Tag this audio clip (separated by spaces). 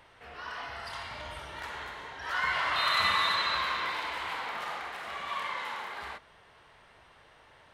Winding Fans Handball Net Support Match Crowd Contest Odbojka Derbi Volleyball atmosphere Noise Ball Playing Sports ambience Sport Cheerleading